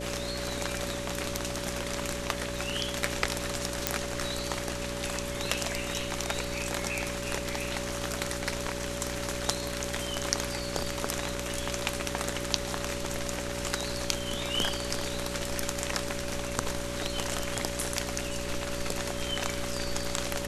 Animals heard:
Iiwi, Red-billed Leiothrix, Warbling White-eye